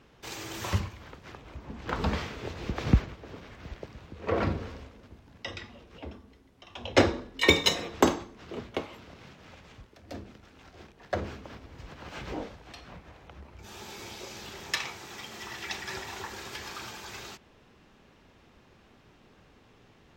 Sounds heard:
cutlery dishes, running water